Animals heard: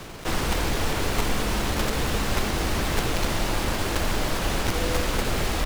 Mourning Dove